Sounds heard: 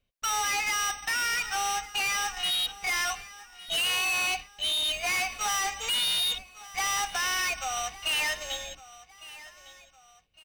singing, human voice